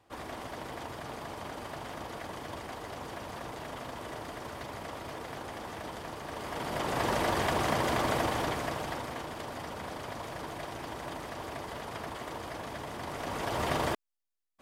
Truck engine running front
A running truck engine recorded from upfront, using a Zoom H2n with the microphones set for MS-recording. MS-decoding is done manually.